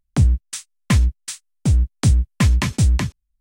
A straight up ambient beat that can be used in chillbeat productions as well.